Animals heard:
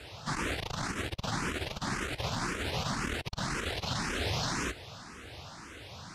Northern Parula, Ovenbird